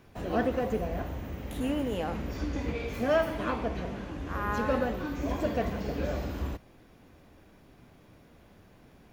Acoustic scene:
subway station